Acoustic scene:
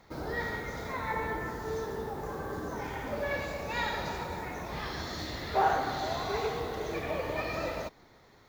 park